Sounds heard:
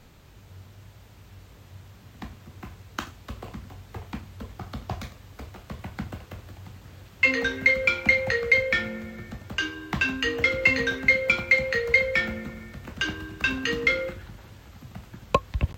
keyboard typing, phone ringing